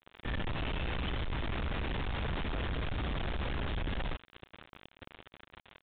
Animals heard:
Hermit Thrush